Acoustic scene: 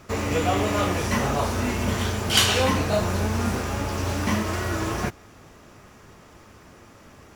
cafe